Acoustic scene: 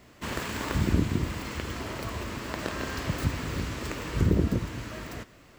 street